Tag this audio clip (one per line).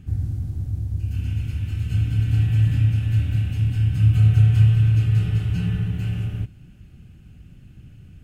metal
bass
drone
scrape